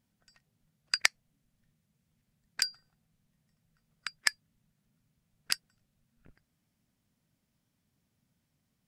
Playing around with a zippo lighter case
Sound-effects, Lighter, Zippo